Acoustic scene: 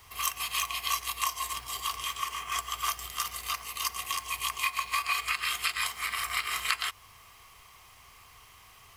restroom